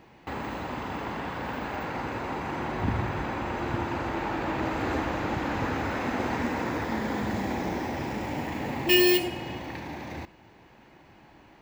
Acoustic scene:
street